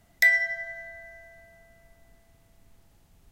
one-shot music box tone, recorded by ZOOM H2, separated and normalized
bell, box, music